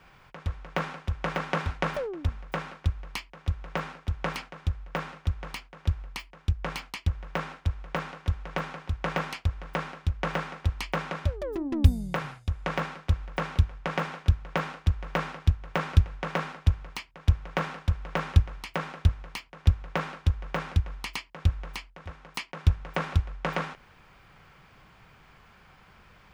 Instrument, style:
drum kit, rock